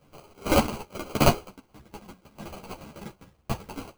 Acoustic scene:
kitchen